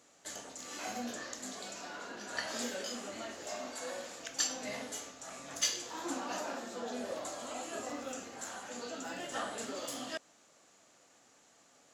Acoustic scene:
restaurant